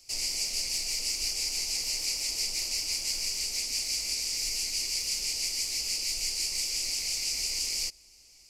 Italien - Sommertag - Toskana - Zikaden
An italian summerday with cicadas.
Italy, cicada, summerday, toscana